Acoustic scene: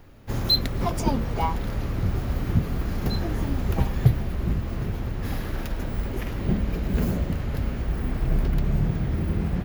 bus